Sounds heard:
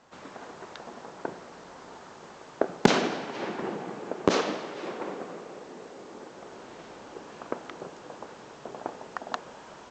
fireworks, explosion